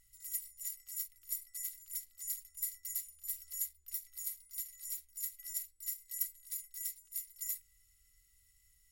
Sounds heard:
bell